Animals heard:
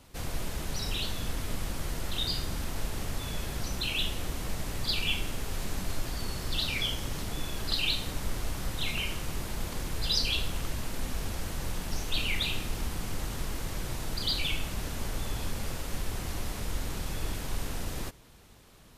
Black-throated Blue Warbler, Blue Jay, Red-eyed Vireo